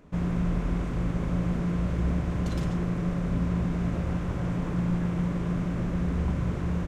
Exterior recording of a T train stopping at Harvard Ave. and then departing. Much Squeakier than the other recordings in this group.Recorded using 2 omni's spaced 1 foot apart.
stereo, squeaky, mbta, subway, boston, t, field-recording, train